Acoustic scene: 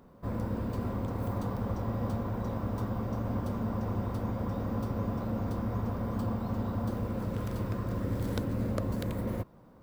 bus